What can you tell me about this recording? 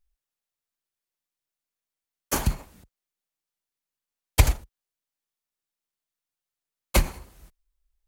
Dropping Plastic Brick in Grit
Recording of me dropping a heavy plastic brick into grit.
Low thud and slight grit displacement.
Recorded with a Zoom H4N Pro field recorder.
Corrective Eq performed.
This could be used for the action the sound suggests. I also used it to represent someone dropping a moderately heavy object on sand.
low-thud, grit, beach, brick, fall, thud, dropping, impact, plastic-brick, heavy, hit, falling